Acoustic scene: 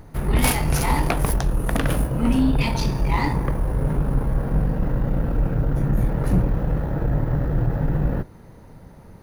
elevator